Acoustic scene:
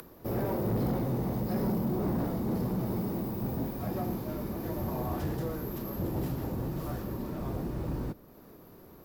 subway